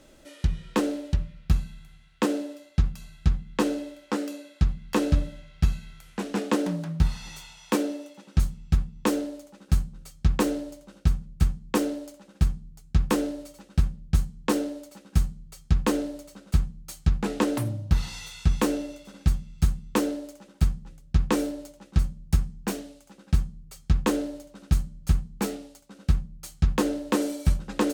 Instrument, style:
drum kit, rock